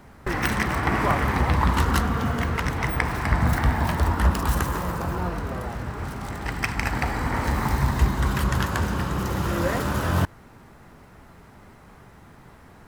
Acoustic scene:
street